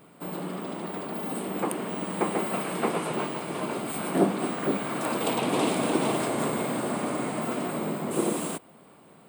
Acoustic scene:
bus